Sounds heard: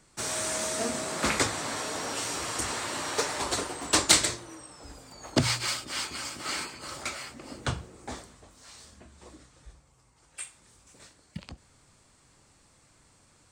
footsteps, vacuum cleaner